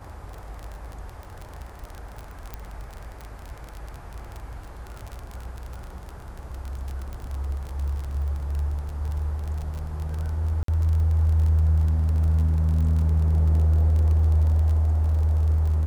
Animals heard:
American Crow